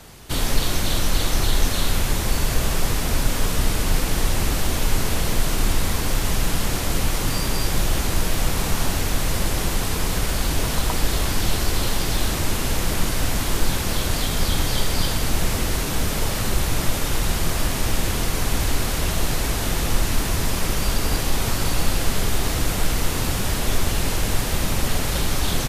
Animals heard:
Black-throated Green Warbler, Ovenbird